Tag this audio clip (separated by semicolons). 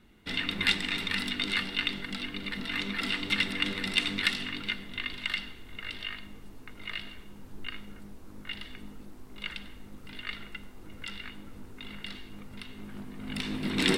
rubber; blades; fan; bullroarer; band; air; turbine; propeller; rotate; rotor